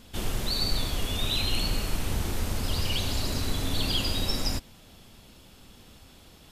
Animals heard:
Eastern Wood pewee, Red-eyed Vireo, Winter Wren